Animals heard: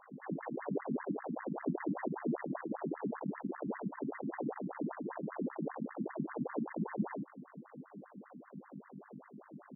Ovenbird